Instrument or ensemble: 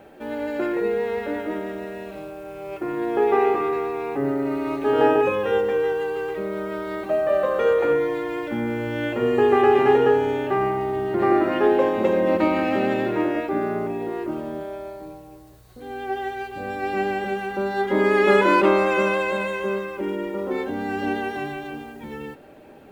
accompanied violin